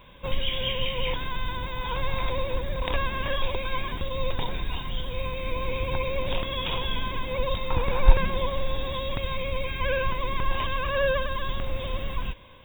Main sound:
mosquito